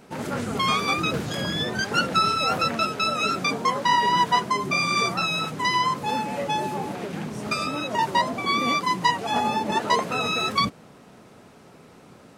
Kamakura Leaf Music - Japan
A group of elderly Japanese men and women gather in a park outside the Kamakura Museum of National Treasures a create music by simply playing a leaf, Kamakura Japan.